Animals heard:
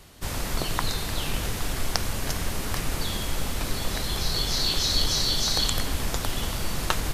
Black-throated Green Warbler, Blue-headed Vireo, Ovenbird